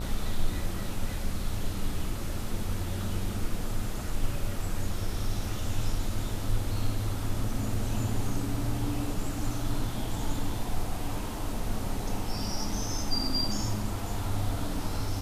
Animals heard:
Black-capped Chickadee, Black-throated Green Warbler, Blackburnian Warbler, Northern Parula, White-breasted Nuthatch